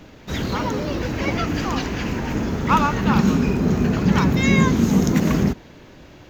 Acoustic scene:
park